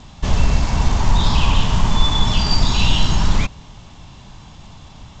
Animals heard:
Blue-headed Vireo, Hermit Thrush, Scarlet Tanager